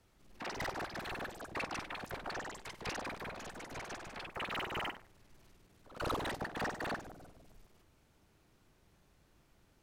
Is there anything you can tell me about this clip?
alien voice 2
creepy, voice